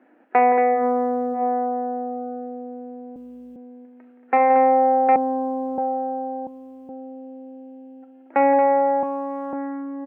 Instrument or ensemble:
electric guitar